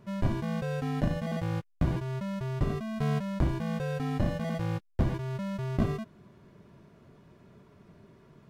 Tough fight
The feeling I got from this - when I was making it but also after - is like...
When you try to get through the end of the day at work - or fighting your way through a dungeon with hordes of Goblins and your arms starting to hurt from swinging the sword.
It's raw. It's tough.
Credits are much appreciated!
I would love to see!
raw, Drum, Electronic, 16-bit, Chiptune, loop, Beats